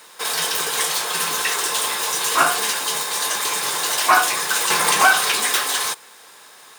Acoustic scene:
restroom